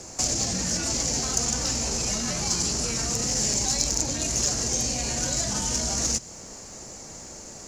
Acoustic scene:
crowded indoor